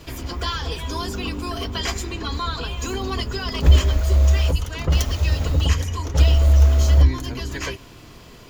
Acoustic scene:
car